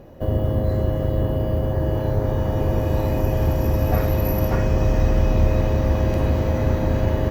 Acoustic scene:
bus